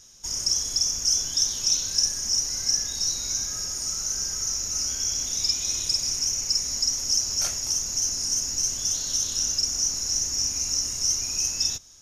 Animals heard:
Dusky-capped Flycatcher, Dusky-capped Greenlet, Fasciated Antshrike, Hauxwell's Thrush, Piratic Flycatcher, Undulated Tinamou